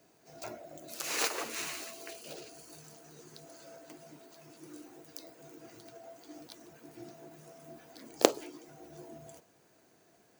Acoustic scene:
elevator